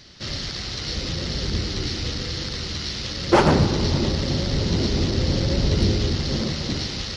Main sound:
thunder